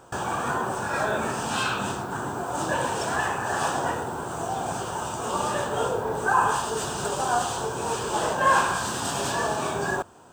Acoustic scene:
residential area